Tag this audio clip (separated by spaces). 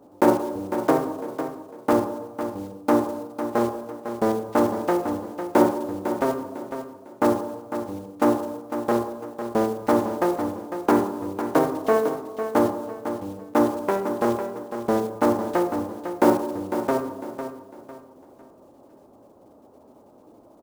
Distorted Classic Piano E Chords